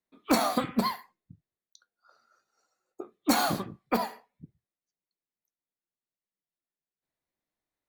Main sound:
cough